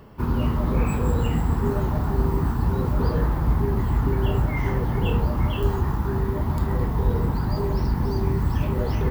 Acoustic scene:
park